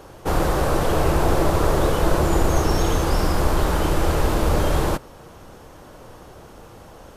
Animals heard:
Brown Creeper, Red-eyed Vireo